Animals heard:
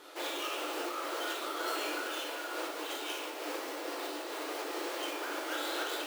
American Crow, Red-eyed Vireo